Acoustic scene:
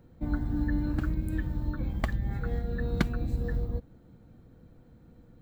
car